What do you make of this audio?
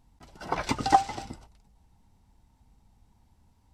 Falling logs in a woodshed 01
Falling logs in a woodshed
Recorded with digital recorder and processed with Audacity